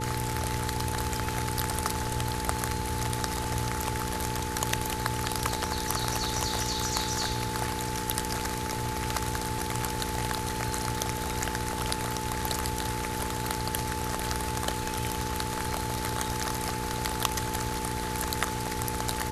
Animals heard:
Ovenbird